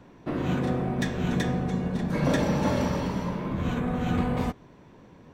Piano Dust 1
idm, soundscape, ambient, glitch, piano